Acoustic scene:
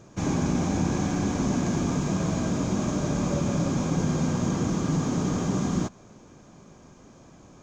subway